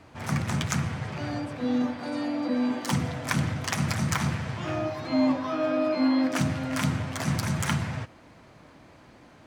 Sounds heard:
organ, keyboard (musical), musical instrument, music